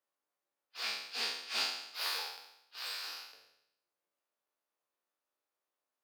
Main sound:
sniff